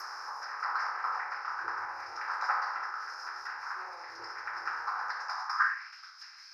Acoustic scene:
restroom